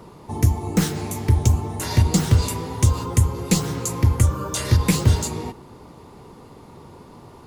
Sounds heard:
drum kit, percussion, musical instrument, music